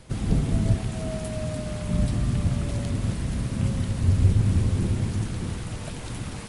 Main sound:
thunder